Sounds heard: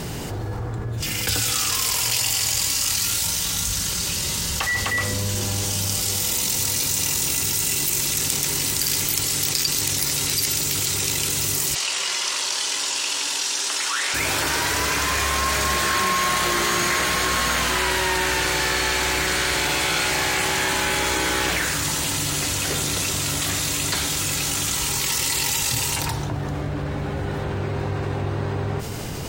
keychain, microwave, running water, vacuum cleaner